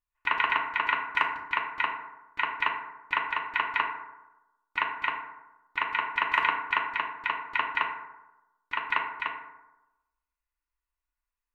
Virtual Keyboard Types
Sound of virtual typing
digital, keyboard, taps, typing, virtual